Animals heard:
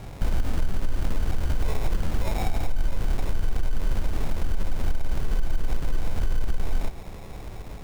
American Robin, Black-throated Green Warbler, Eastern Wood pewee, Scarlet Tanager